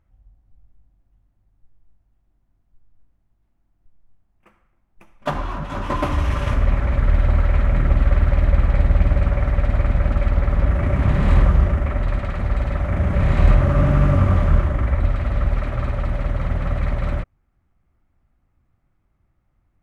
fork lift start and run